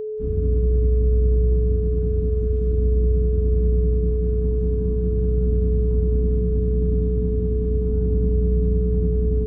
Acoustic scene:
bus